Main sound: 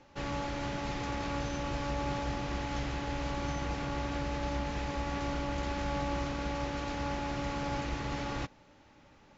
fan